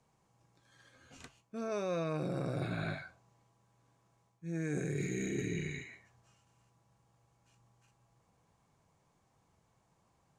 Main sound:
sigh